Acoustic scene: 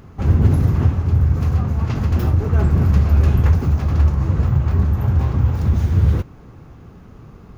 bus